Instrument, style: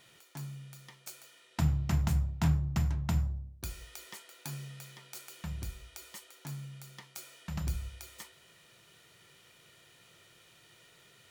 drum kit, latin